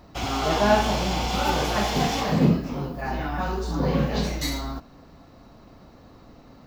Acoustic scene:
crowded indoor